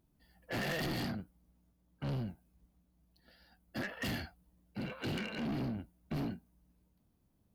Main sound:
throat clearing